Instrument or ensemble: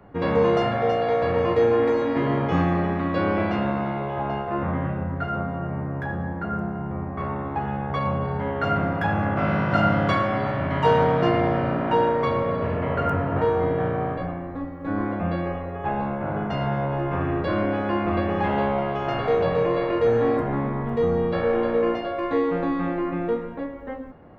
solo piano